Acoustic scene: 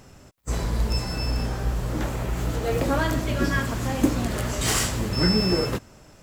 restaurant